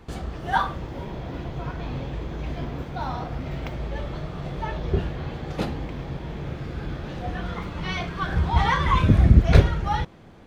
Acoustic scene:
residential area